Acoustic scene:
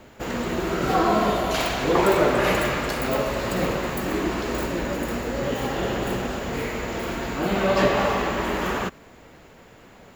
subway station